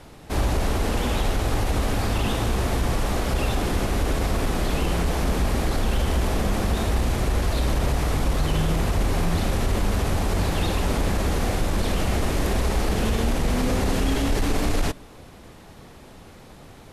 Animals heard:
Red-eyed Vireo